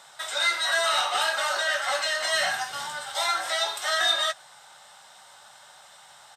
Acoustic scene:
crowded indoor